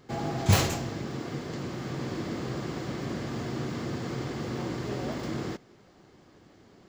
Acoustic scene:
subway